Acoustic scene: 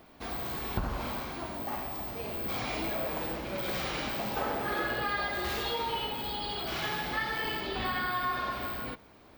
cafe